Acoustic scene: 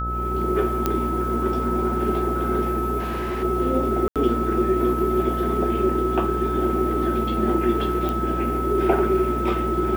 park